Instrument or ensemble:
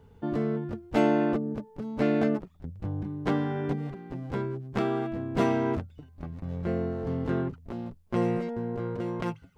acoustic guitar